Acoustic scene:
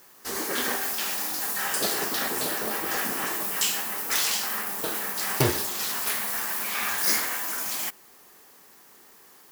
restroom